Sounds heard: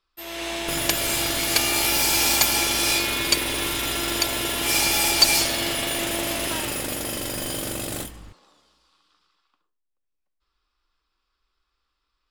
hammer, sawing, tools